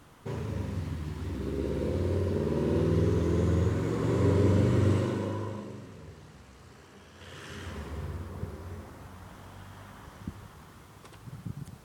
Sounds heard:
car passing by, car, motor vehicle (road), vehicle